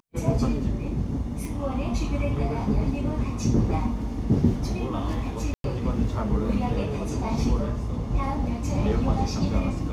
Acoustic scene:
subway